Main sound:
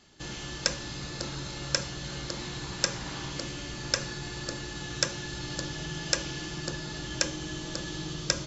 valve